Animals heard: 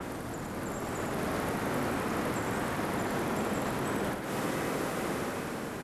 Tufted Titmouse